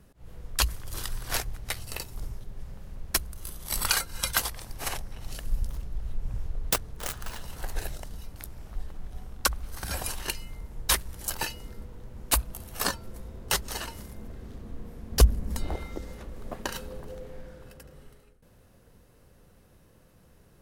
digging with a shovel
Digging a small shovel in the ground. Recorded with a Zoom H1 on a hot day next to the road.
ground, shovel, digging